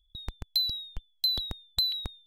110 bpm FM Rhythm -33
A rhythmic loop created with an ensemble from the Reaktor
User Library. This loop has a nice electro feel and the typical higher
frequency bell like content of frequency modulation. Mostly high
frequencies. The tempo is 110 bpm and it lasts 1 measure 4/4. Mastered within Cubase SX and Wavelab using several plugins.
fm, 110-bpm, rhythmic, electronic, loop